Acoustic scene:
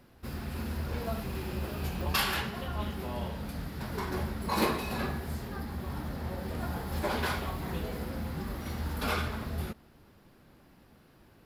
restaurant